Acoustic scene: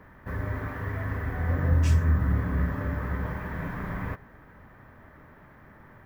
street